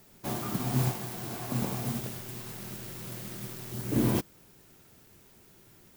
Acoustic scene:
elevator